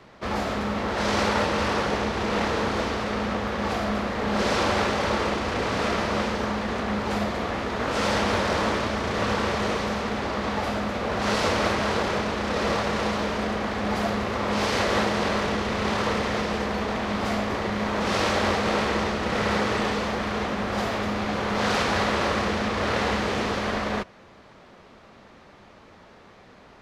RingbahnWirdRepariert Sound4
field recording construction side train track bed industrial agressive massive hard
agressive, hard, industrial, massive